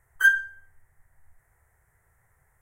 violin spiccato G5
violin, spiccato